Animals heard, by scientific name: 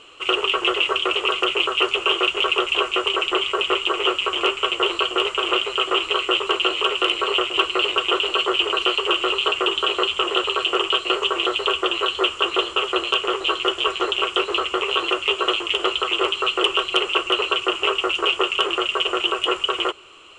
Boana faber, Sphaenorhynchus surdus